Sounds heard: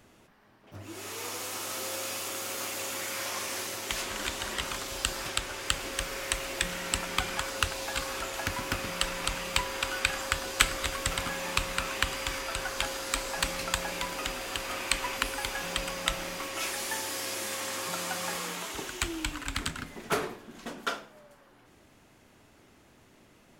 keyboard typing, phone ringing, vacuum cleaner